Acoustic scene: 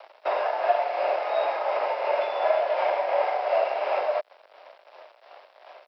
subway station